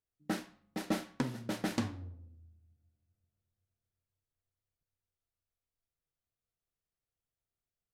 fill - 16str - toms
A straight drum fill with toms and snare. No crash.
drum, straight, toms, fill